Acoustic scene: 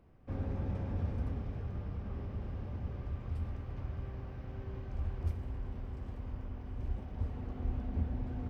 car